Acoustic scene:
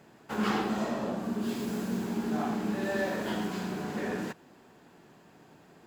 restaurant